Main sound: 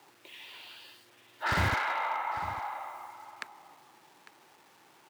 sigh